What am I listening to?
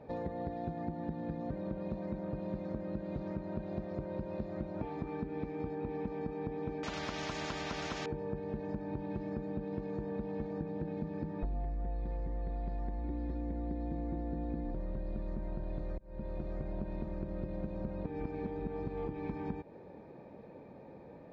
Short loop of an ambient track.
music, electro, ambient, loop, electronic, sample, atmosphere